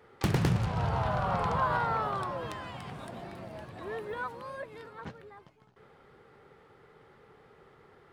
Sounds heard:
crowd, fireworks, human group actions, explosion